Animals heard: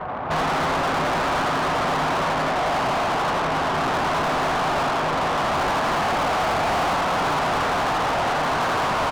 Common Grackle